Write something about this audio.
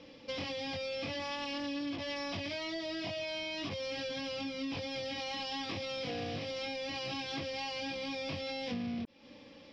THESE ARE STEREO LOOPS THEY COME IN TWO AND THREE PARTS A B C SO LISTEN TO THEM TOGETHER AND YOU MAKE THE CHOICE WEATHER YOU WANT TO USE THEM OR NOT PEACE OUT THE REV.
groove, guitar, hardcore, heavy, loops, metal, rock, rythem, rythum, thrash